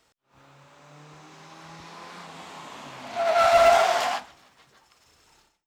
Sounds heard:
car, motor vehicle (road), vehicle